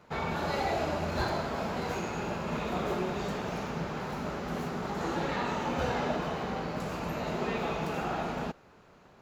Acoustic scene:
subway station